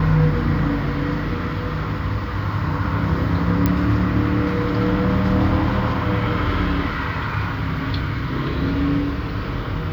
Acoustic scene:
street